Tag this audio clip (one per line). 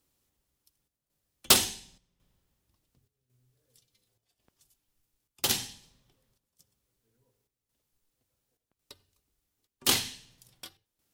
break
breaking-glass
indoor
window